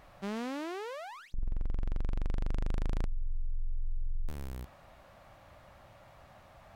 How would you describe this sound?
A weird, slow, bouncy sort of sound with lots of bass and some high frequency content too. Weird, annoying, who cares.
weird, nord, digital, bass, glitch, synthesis